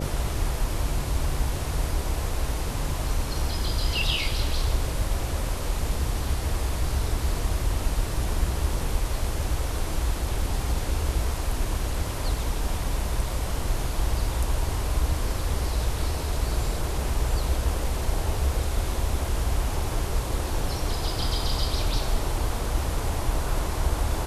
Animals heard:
Northern Waterthrush, Yellow-throated Vireo